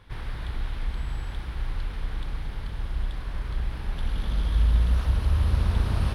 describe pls
201002071700-Kreuzung-wenig-Verkehr
Binaural recording. Used in-ear microphones. It's the ambient sound of a rather big crossroads in Munich, but with very few Sunday traffic.
field-recording, binaural, ambient, crossroads, traffic